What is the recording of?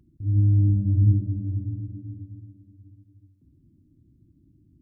rnd moan2
Organic moan sound
Outdoors, Atmosphere, Creepy, Ambience, Horror